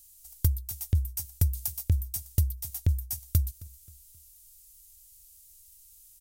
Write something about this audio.
part of kicks set
drum, electronica, kick, trance